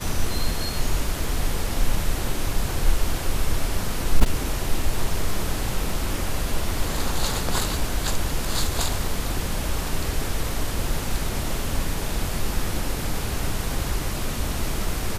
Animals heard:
Black-throated Green Warbler